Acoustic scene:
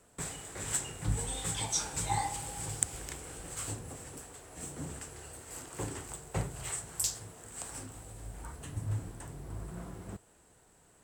elevator